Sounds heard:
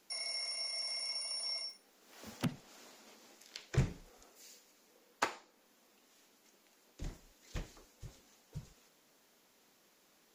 door open close, footsteps, light switch, phone ringing